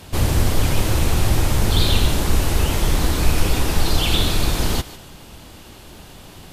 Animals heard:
Ovenbird, Red-eyed Vireo